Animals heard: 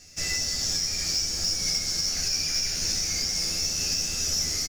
Black-faced Antthrush, Buff-breasted Wren, Hauxwell's Thrush